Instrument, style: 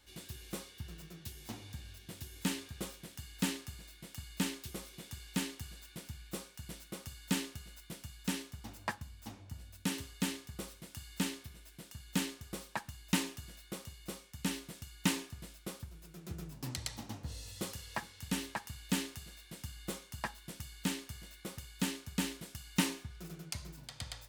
drum kit, afrocuban